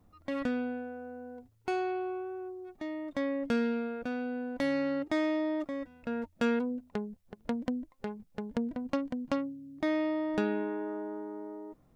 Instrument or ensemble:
acoustic guitar